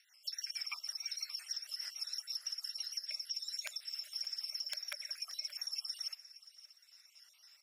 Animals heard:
Pale White-eye, Red-cheeked Cordonbleu